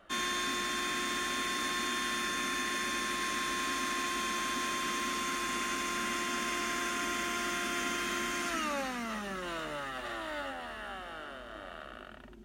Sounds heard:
domestic sounds and home sounds